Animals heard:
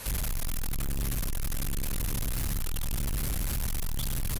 House Finch